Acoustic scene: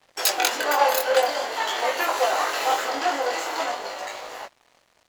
restaurant